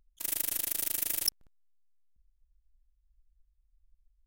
insect noise 010
A short electronic noise loosely based on small winged insects.